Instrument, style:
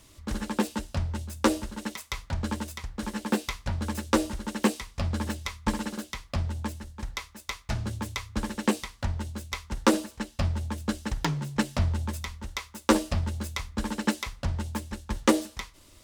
drum kit, latin